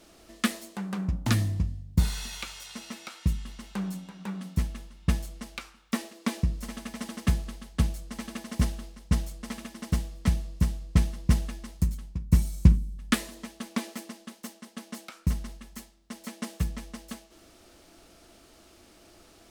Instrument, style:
drum kit, rock